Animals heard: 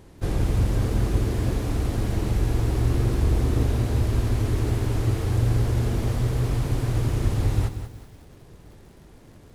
American Crow